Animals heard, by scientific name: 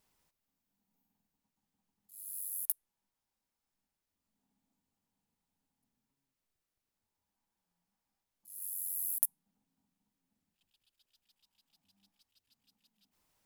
Acrometopa servillea